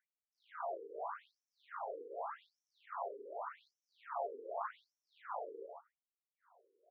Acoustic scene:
subway